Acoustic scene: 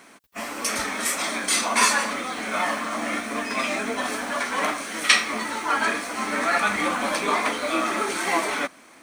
cafe